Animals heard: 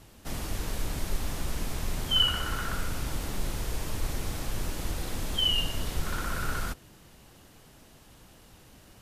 Downy Woodpecker, Hermit Thrush